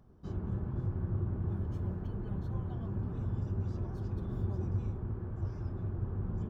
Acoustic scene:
car